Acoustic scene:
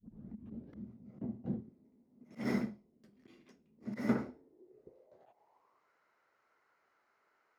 kitchen